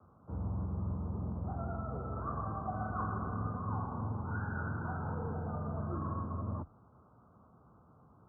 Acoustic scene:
park